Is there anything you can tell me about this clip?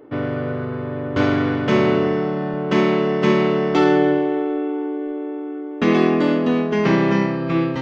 Was in a pile of older stuff about to be deleted! Can be applied to various styles.
NO MIXING APPLIED.